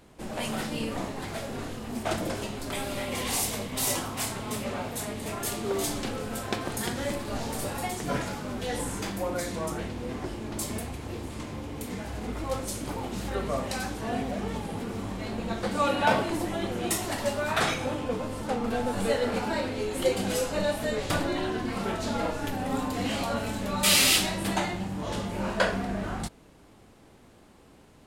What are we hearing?
The recording begins with street sounds, bus passing etc, then going into Starbucks cafe, medium crowd, industrial coffe maker sounds on the background, eventually going out to the street and walking for a bit - traffic sounds.
As I needed to move around inside the cafe, the sound's features and characteristics change over the recording, you might find some specific partsof it more usable than others.